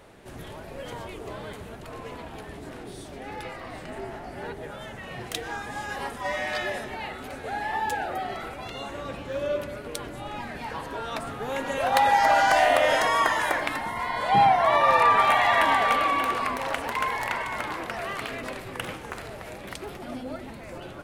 intermittent cheering
over one minute of an indoor crowd that breaks into loud cheers a few times, recorded on a Zoom with built in mics
cheering, indoor-crowd